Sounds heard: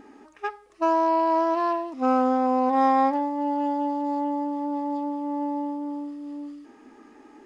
wind instrument and woodwind instrument, musical instrument, music